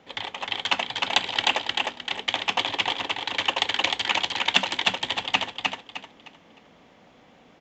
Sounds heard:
typing, domestic sounds and home sounds